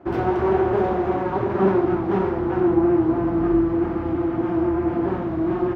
Fly in a bathroom // Kärpänen kylpyhuoneessa
Fly flying in an echoing room, sometimes hitting the wall. Air conditing hums.
Kärpänen lentelee kaikuvassa huoneessa, osuu välillä seinään. Ilmastoinnin huminaa.
Paikka/Place: Suomi / Finland / Nummela
Aika/Date: 30.08.2003